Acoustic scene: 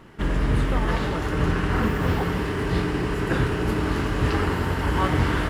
residential area